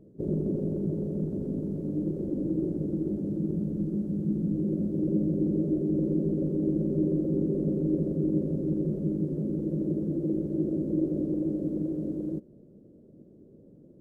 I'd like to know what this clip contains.
No Longer
Here is a creepy graveyard-like atmosphere sound for any kind of horror videogame. It goes well with crow sounds.
Amb, Ambiance, Ambience, Atmosphere, Creepy, Ghost, Horror, Scary